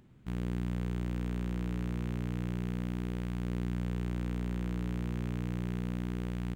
My Alesis QS6 just sitting there blasting me with EMP death rays... recorded with old phone pickup microphone.